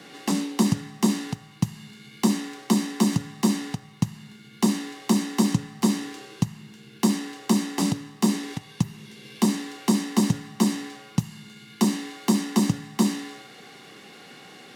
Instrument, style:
drum kit, rock